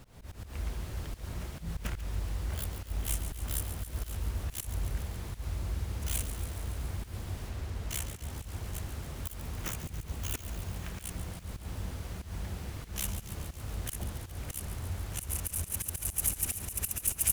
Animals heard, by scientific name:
Chorthippus apricarius